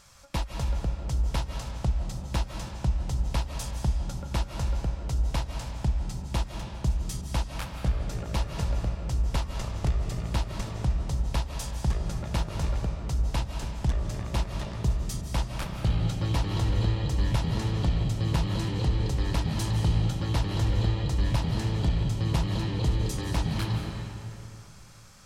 Bad Happy Porn song - you know it, you have heard it before.
Little song loop made with Garage Band.
Use it everywhere, no credits or anything boring like that needed!
I would just love to know if you used it somewhere in the comments!
atmosphere, porn, kinky, music, synth